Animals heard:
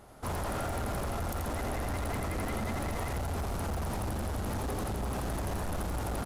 Canada Goose, White-breasted Nuthatch